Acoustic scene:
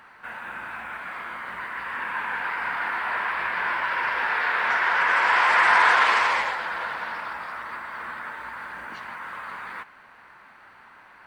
street